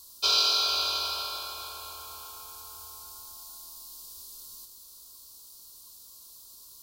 prac - ride bell loud
drums, percussion, cymbal